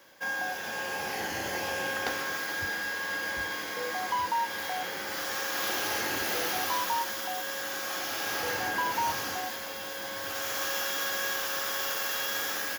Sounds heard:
phone ringing, vacuum cleaner